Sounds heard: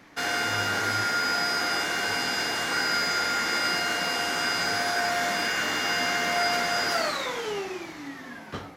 vacuum cleaner